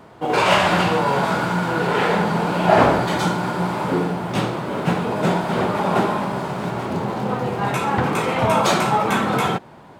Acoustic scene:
cafe